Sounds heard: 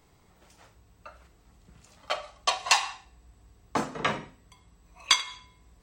cutlery dishes